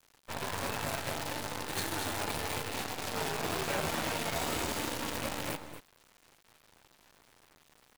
Casino Ambiance
A short little bit of ambiance I recorded with my Tascam DR-40 while on a cruise ship. Enjoy:)